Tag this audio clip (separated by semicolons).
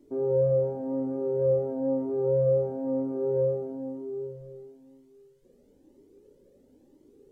texture; soundscape; pads